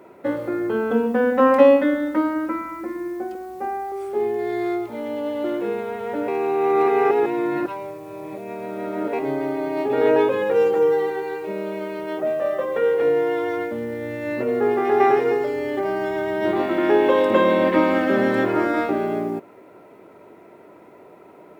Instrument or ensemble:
accompanied violin